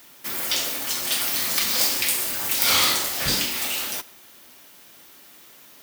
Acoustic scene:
restroom